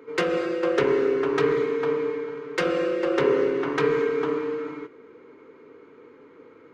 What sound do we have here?
Horror Sounds 11
ambiance, atmosphere, creepy, dark, evil, horror, loop, musicbox, scary, sinister, spooky, thrill